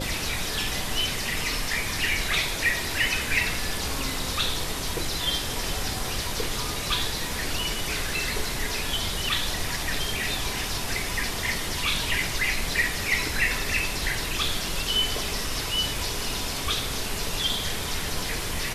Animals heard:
Yellow-whiskered Greenbul